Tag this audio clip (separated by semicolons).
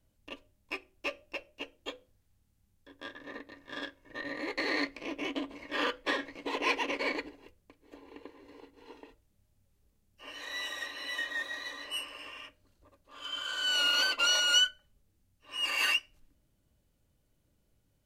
bow; strings; musical-instruments; violin